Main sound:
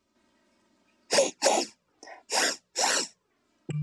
sniff